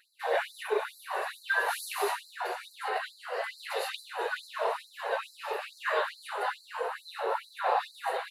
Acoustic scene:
cafe